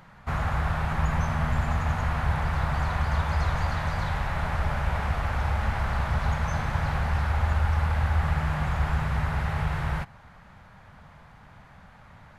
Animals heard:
Black-capped Chickadee, Ovenbird